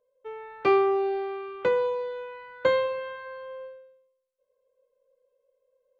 Four notes (A4,G4,B4,C5) played one after the other at 60 bpm, generated by an online MIDI editor.